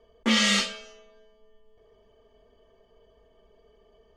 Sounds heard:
gong, percussion, musical instrument, music